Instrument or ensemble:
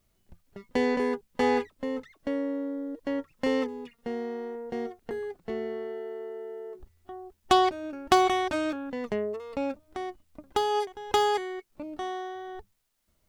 acoustic guitar